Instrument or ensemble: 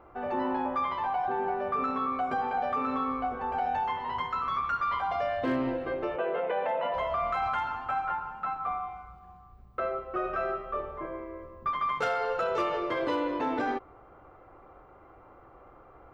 solo piano